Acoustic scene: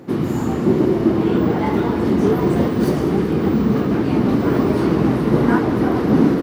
subway